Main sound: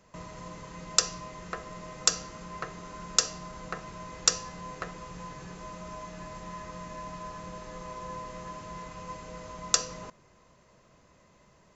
valve